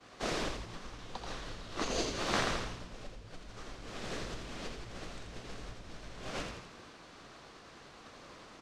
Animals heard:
Ovenbird